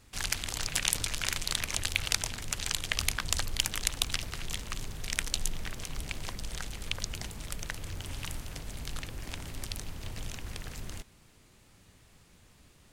rustle.bub-Wrap Unravel 2
recordings of various rustling sounds with a stereo Audio Technica 853A
rustle, scratch, bubble, rip, bublerap